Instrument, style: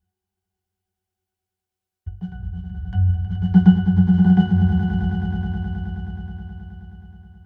drum kit, pop